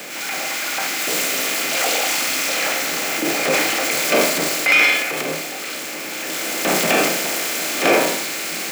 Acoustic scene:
kitchen